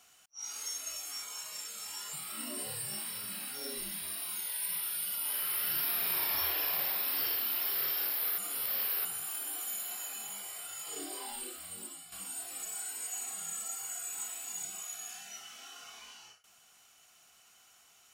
Long spacey metallic processed breath sound with active spectral envelope.